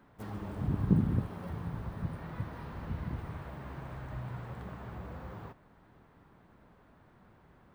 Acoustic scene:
residential area